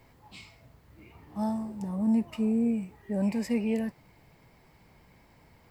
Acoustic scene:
park